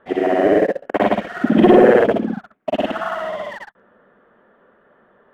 andrea bonin02
changer le tempo (46%), égalisation, phaser (4), wahwa, tempo
typologie: itération variée
morphologie: son complexe, groupe nodal, variation scalaire
grain de frottement, rugueux
allure vivante